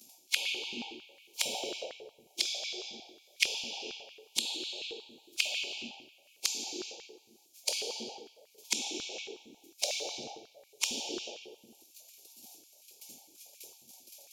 Close Combat Whip Stick Switch Strike Flesh Multiple
Flexible switch hitting human flesh.
combat, fight, fighting, foley, fx, hit, sfx, sound, soundeffects, soundfx, studio, switch, whip